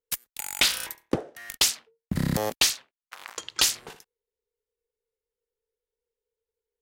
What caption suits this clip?
SnaredArtifacts 120bpm03 LoopCache AbstractPercussion
Abstract Percussion Loop made from field recorded found sounds
Loop, Abstract, Percussion